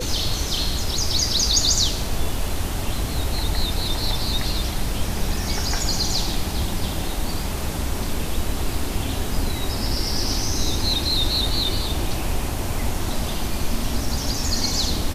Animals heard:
Black-throated Blue Warbler, Chestnut-sided Warbler, Ovenbird, Wood Thrush